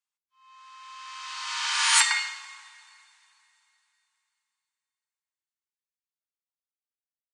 Transition M Acc
Short transition with metal stab
stab, transition